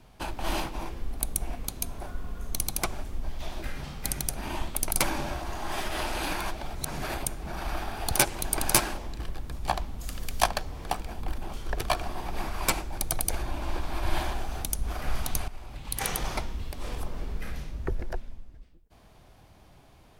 Mouse PC
Sound produced when move the mouse for the table and click the mouse. This sound was recorded in a silent environment and the recorder was near to the source.